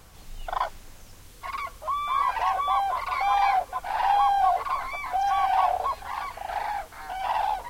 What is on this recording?
A flock of Gray Cranes (Common Crane) arrived on the field at dawn.
Russia, Taldom, September 2014.
DPA 4060 Stereo Pair, Sonosax SX-R4
Gently denoising and compression applied.